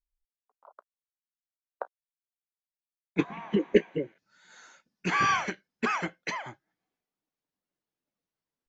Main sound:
cough